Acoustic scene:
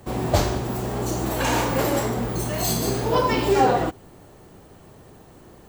cafe